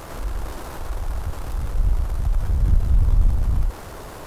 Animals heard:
Mountain Chickadee